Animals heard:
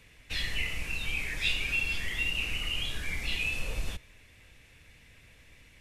Red-billed Leiothrix